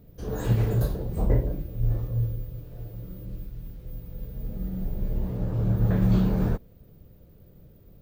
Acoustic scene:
elevator